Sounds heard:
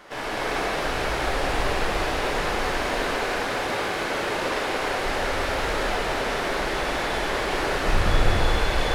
stream, water